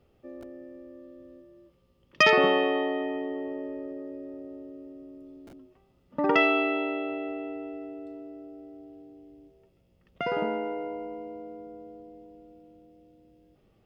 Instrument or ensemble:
electric guitar